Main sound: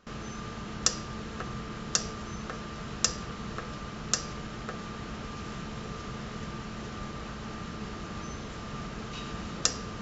valve